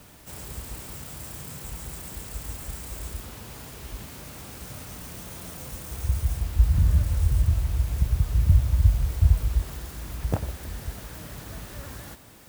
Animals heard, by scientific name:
Gomphocerippus rufus